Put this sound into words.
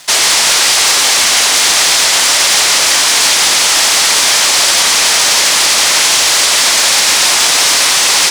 Waterfall Bahamas
Recorded with the ZOOM H2 at the Atlantis resort in the Bahamas. No EQ.